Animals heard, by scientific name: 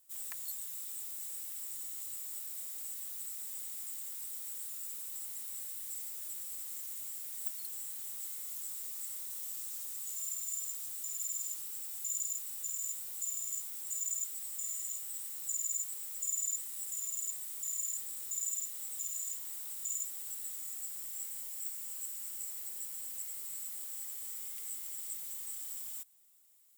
Helicocercus triguttatus